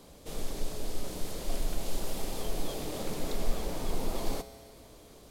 Enjoy
Thank you.
424386
417876
Nature » Birds and ambience by tryl
32930
353416
on the beach » Seagull on beach by squashy555
425878
426020
atmosphere, field-recording, ocean, ambiance, background, seagulls, splash, sea, Beach, surf, birds, waves, water